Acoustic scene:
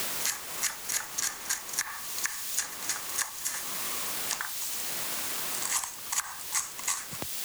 kitchen